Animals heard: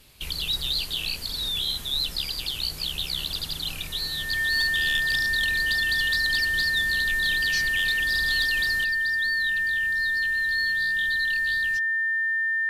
Eurasian Skylark, Hawaii Amakihi